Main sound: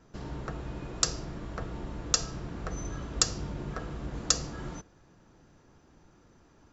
valve